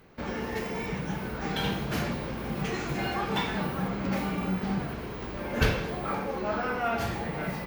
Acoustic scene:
cafe